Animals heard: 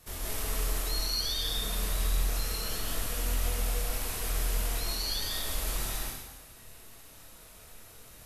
Hawaii Amakihi